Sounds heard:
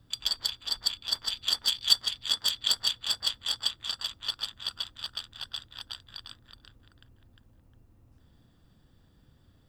glass